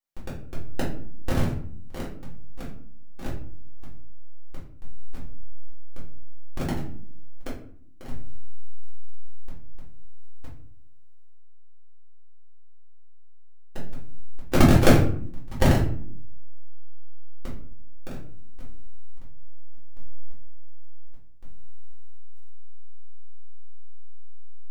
eating cheese and crackers carolyn
Cheese on rice crackers nice and crunchy - this is the raw noise recorded in mono and doubled over to stereo on audacity for you to play with.
You may use this for anything provided it is not graphic or porn! Comment here so I can check out your work! Have fun.
chewing, crunch, crunching, eating, food, munching